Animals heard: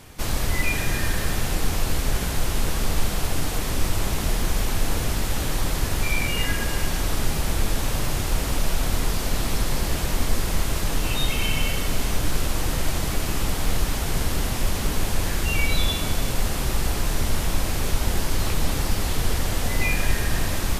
Wood Thrush